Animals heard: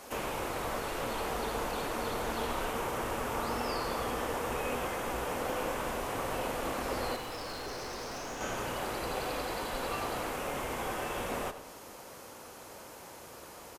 Black-throated Blue Warbler, Eastern Wood pewee, Hermit Thrush, Ovenbird, Pine Warbler